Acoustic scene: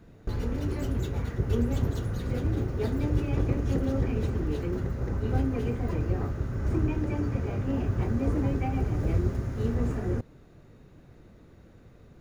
subway